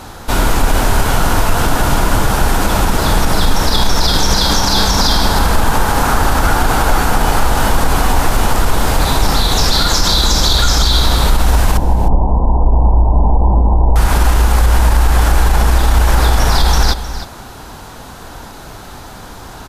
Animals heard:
Ovenbird